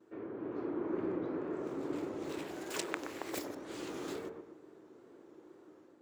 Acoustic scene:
park